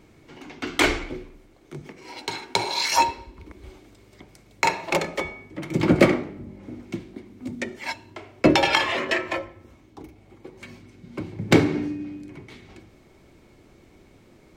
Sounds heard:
cutlery dishes, door open close, footsteps, microwave